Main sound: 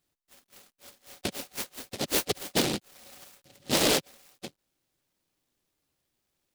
sniff